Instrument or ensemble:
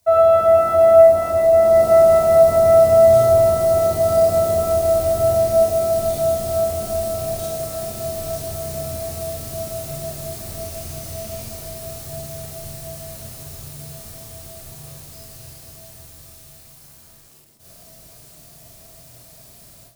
grand piano